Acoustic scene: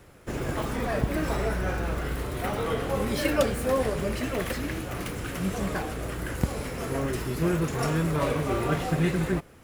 crowded indoor